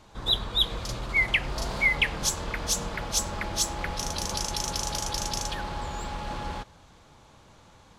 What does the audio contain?
Night Bird Moscow in May_background Skytrain and the road
Bird, City, Moscow, Night, Russia